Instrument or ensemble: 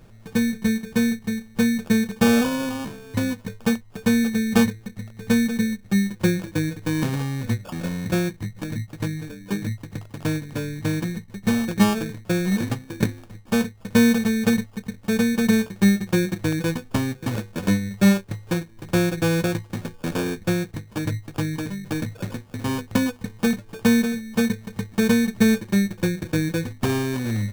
acoustic guitar